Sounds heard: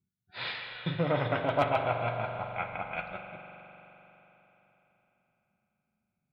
laughter, human voice